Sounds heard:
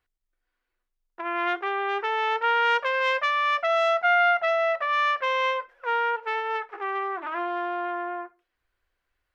trumpet, brass instrument, musical instrument, music